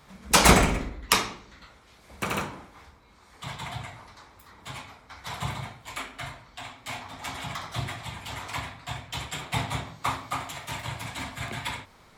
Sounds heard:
door open close, keyboard typing, light switch